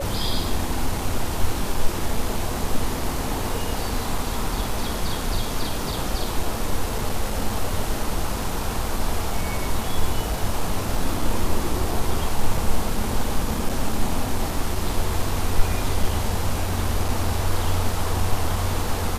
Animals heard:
Hermit Thrush, Ovenbird, Red-eyed Vireo